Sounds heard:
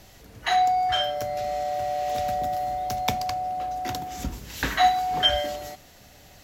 bell ringing, footsteps, keyboard typing